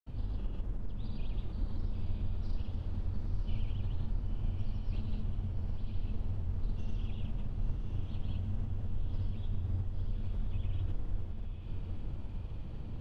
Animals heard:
Black-throated Green Warbler, Red-eyed Vireo